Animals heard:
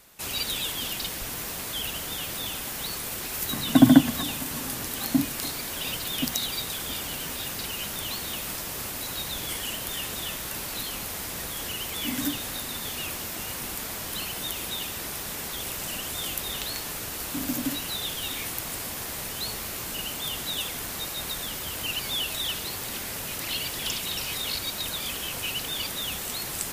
Fork-tailed Drongo, Red-backed Scrub-Robin